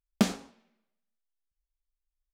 NP SNARE 002
Processed real snare drums from various sources. This sample contains a modern pop-rock type snare with a cheap, trashy sample behind it to add texture.
drum, real, sample, snare